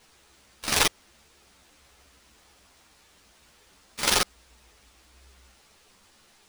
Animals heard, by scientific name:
Euchorthippus declivus